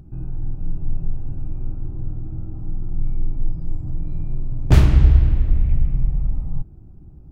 space bang Session Mixdown 1
white noise and then a simple bang at thee end.
i got sound file off here but can't remember by who, sorry
enjoy
p.s
it's a bit long so just skip most of it.
media, space, galaxy